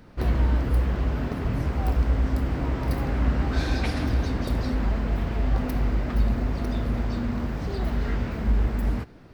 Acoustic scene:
street